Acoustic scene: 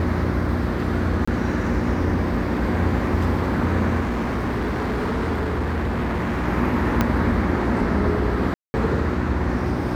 street